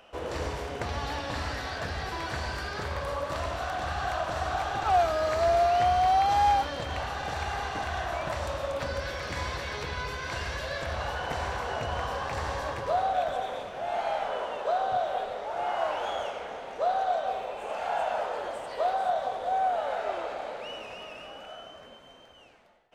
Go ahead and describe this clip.
New York Islanders Score Goal, December 2011
Ambiance as the New York Islanders scored a goal at Nassau Coliseum sometime in December 2011. Recorded with a Zoom H4N.
field-recording, goal, hockey, horn, sports